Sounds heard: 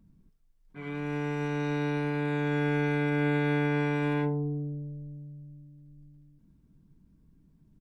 bowed string instrument, musical instrument, music